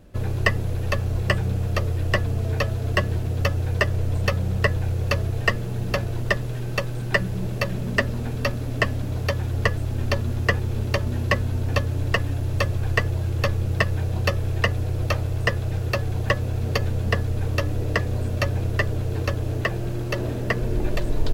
Pendel-Uhr
Ticking of an old clock
Clock, Sound-effect, Ticking